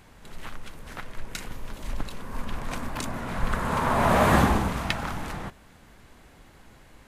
Walking to Palas de Rei
31/7/2011 - Second day
This is the most common sound in Camino de Santiago (even more than the snores and the plastic bags of the previous sound): footsteps, people walking. In this recording we are walking from Portomarín to Palas de Rei (25 km). First we're surrounded by a forest but little by little we're approaching a road and we begin to hear all cars passing by.
Right at the beginning of the recording (0:04) it can be heard a girl saying "buen camino" (in spanish) which is the typical greeting in the camino.
This recording was made with a Zoom h4n.
cars, field-recording, forest, footsteps, walking, road